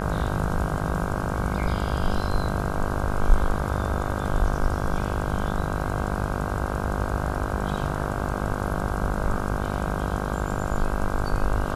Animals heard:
Common Grackle, Red-winged Blackbird, unidentified bird